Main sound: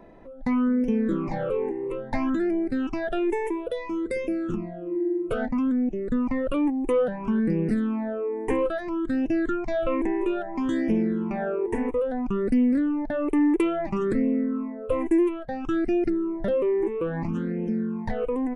guitar